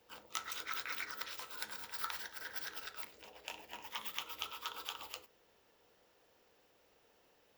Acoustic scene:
restroom